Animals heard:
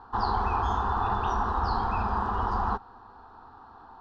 Gray Catbird